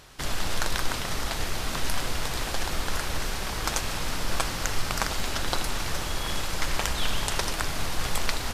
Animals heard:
Blue-headed Vireo, Hermit Thrush